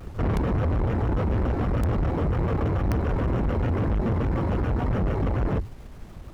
STM4 outro squeal
Demon dial-up. Sounds like old school modems amped. Another small pop at the end i forgot to remove.